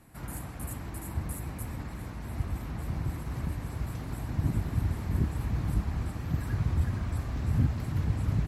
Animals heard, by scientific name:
Yoyetta celis